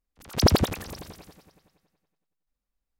Generic unspecific arftificial space sound effect that can be used for games e.g. for something that disappears
disappear, effect, game, jingle, space